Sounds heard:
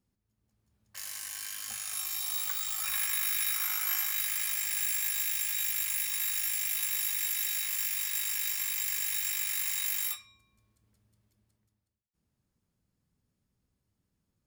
alarm